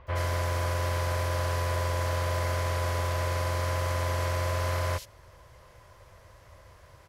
Car Engine Ignition Running and Turn Off
Motor Engine of an Opel Astra 1.6_16V. Recorded with a Zoom H2.
Also available under terms of GPLv2, v3 or later.
Photo:
Opel Astra 1.6_16V Engine
ignition, engine, motor, jet, run, speed, auto, stutter, gas, car, off, loop, fast, automobile